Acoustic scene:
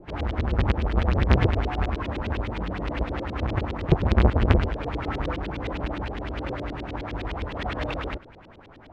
park